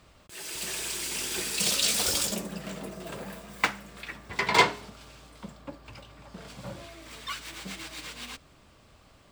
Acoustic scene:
kitchen